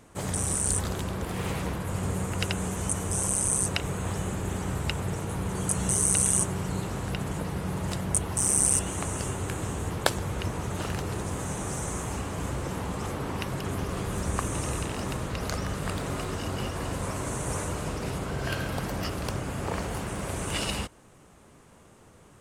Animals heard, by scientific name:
Yoyetta cumberlandi